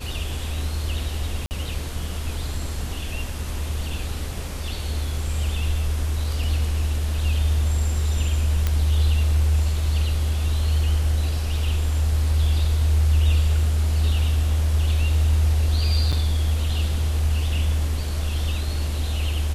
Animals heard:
Eastern Wood-Pewee, Red-eyed Vireo